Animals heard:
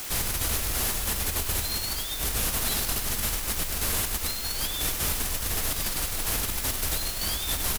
Hawaii Amakihi